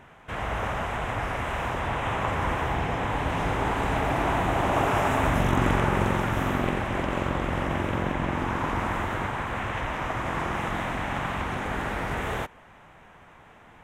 Hwy 134 in Burbank (Binaural)
(RECORDER: ZoomH4nPro 2018)
(MICROPHONES: Binaural Roland CS-10EM In-Ear Monitors)
As these are recorded using binaural in-ear mics, I purposefully don't turn my head to keep the sound clean and coming from the same direction.
This is traffic on Hwy 134 (next to Walt Disney Studios / Warner Brothers Studios) recorded while standing on the Hollywood Way overpass on 11/16/2018 in Burbank, CA. Surprisingly, traffic flow was pretty good and I would assume cars were traveling around 40 to 50 MPH.
Enjoy,
motorcycles, sound-effects, ambience, city, trucks, binaural, motorway, cars, road, background, driving, highway, street, ambient, traffic, field-recording, soundscape, freeway